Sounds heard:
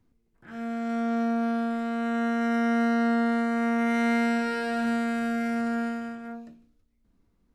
bowed string instrument, musical instrument, music